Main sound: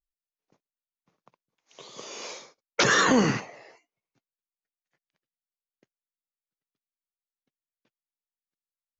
cough